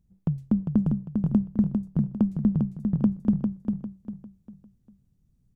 tom bass 2
synthetic low toms loop